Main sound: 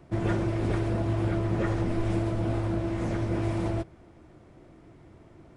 wind